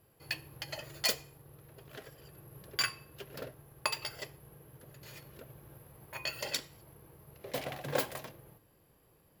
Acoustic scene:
kitchen